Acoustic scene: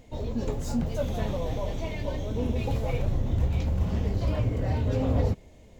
bus